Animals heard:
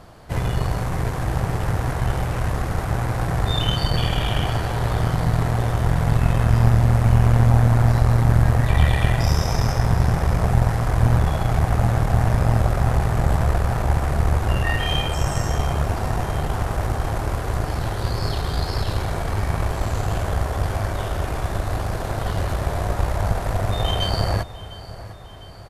Common Yellowthroat, Wood Thrush